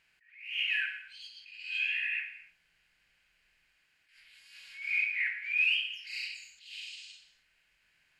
Common Blackbird 13 seq
Blackbird spring song, H4 recording, denoising with audacity.
nature, birdsong, H4, blackbird